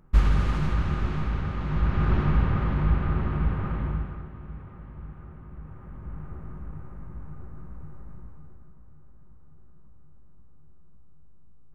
Hardcore boom 1
A deep classic hardcore with a noise head produced with Sonic Charge's MicroTonic VST on a bed of reverb. Kinda hardstyle feeling.